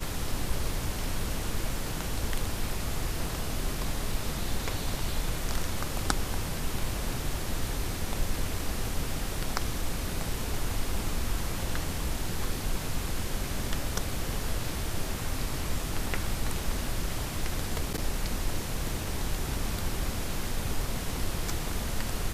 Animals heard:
Ovenbird